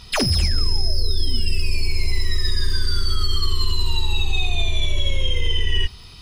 Fx Glitch 2
fx, glitch